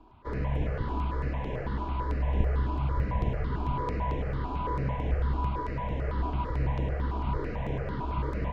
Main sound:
fan